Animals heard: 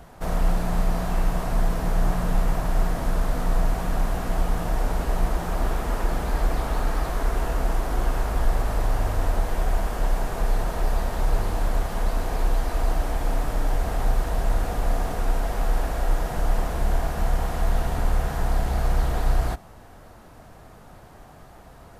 Common Yellowthroat